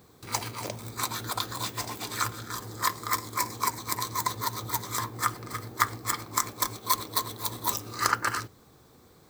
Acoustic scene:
restroom